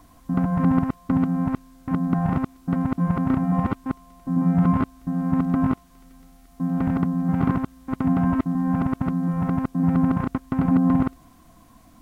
Rhodes piano and granular synthesis set to "freeze" mode.